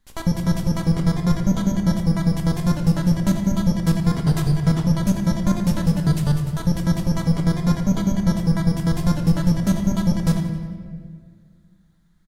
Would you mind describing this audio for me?
Chase 8-Bit
This is my next 8-Bit-Chasing sound made with FamiTracker. This Sound can be used in 8-Bit games, or just for listening (Not for too long).